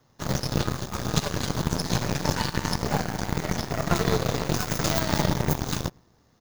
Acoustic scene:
residential area